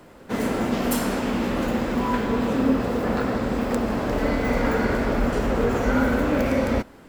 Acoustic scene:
subway station